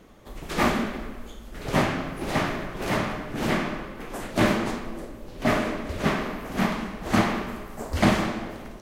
a female voice instructs on a basic flamenco rhythm, audience clap hands trying to keep pace (without much success at first, better near the end).Edirol R09 internal mics